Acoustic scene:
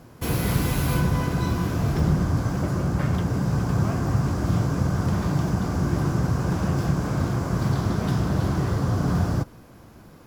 subway